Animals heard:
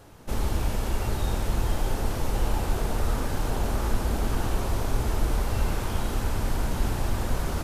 Hermit Thrush